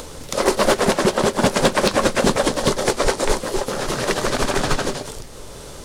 Packing Peanuts Box Closed
Shaking a small box full of packing peanuts, closed.
box, styrofoam-peanuts, peanuts, shaking